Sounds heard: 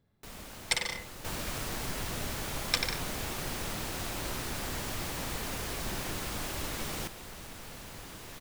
bicycle, vehicle